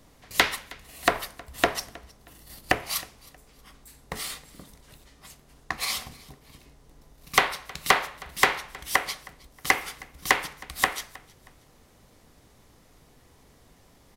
Chopping mushrooms with a chef knife on a big plastic cutting board. Recorded on November 24, 2016, with a Zoom H1 Handy Recorder.